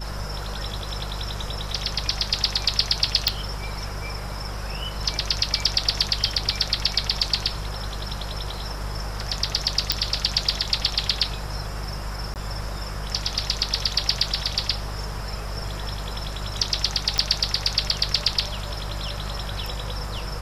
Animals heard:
Black-backed Puffback